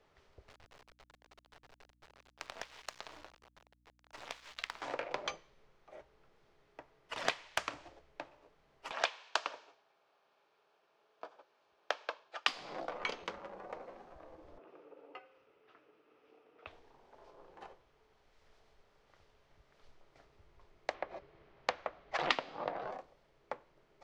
Foosball sounds
Recording of a classic Portuguese foosball table. Various individual samples, hits and ball rolling. Recorded with an H2.
foosball, leaden, matraquilhos, matrecos, mesa, portuguese, table, table-football